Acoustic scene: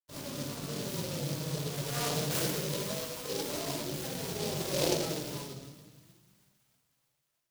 crowded indoor